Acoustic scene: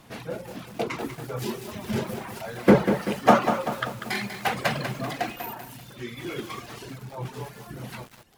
crowded indoor